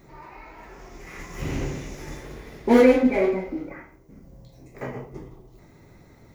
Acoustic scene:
elevator